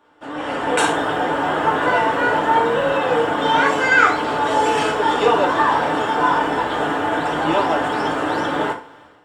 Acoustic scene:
park